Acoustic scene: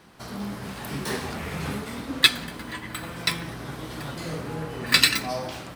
crowded indoor